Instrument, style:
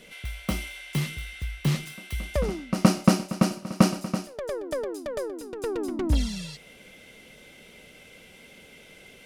drum kit, latin